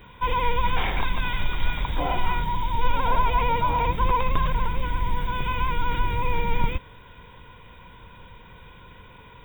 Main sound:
mosquito